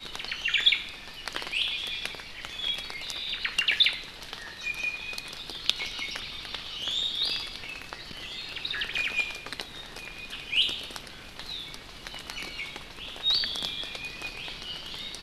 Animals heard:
Apapane, Hawaii Amakihi, Iiwi, Omao